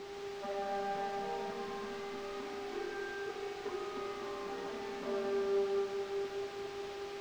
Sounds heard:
wind instrument and woodwind instrument, musical instrument, music